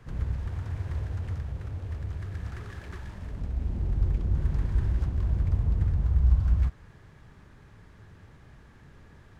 Thunder Storm Fantasy Atmosphere